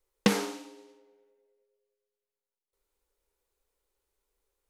PearlVinniePaulSnakeskinSnare14x8Rimshot
Vinnie Paul custom 14x8 inch snare drum by Pearl.
acoustic, stereo, drums